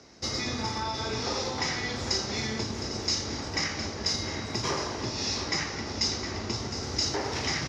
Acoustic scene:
cafe